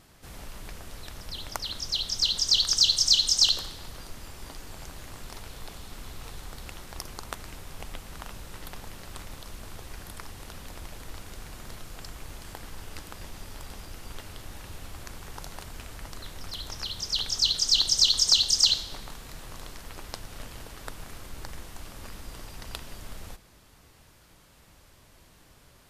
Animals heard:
Blackburnian Warbler, Ovenbird, Yellow-rumped Warbler